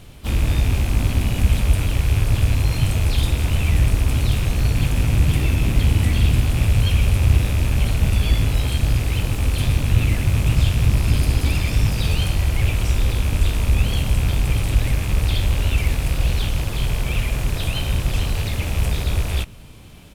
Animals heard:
Black-headed Grosbeak, Orange-crowned Warbler